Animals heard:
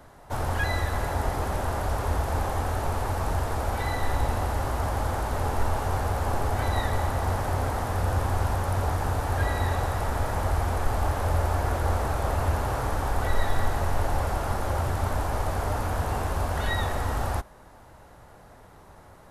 Ring-billed Gull